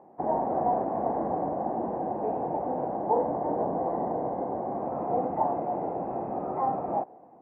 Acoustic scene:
subway